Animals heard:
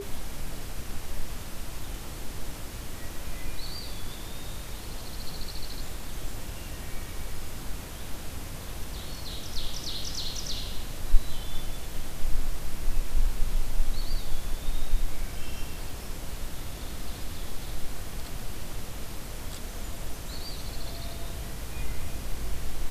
Eastern Wood pewee, Ovenbird, Pine Warbler, Wood Thrush